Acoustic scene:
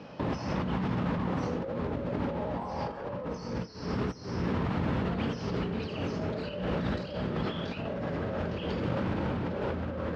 residential area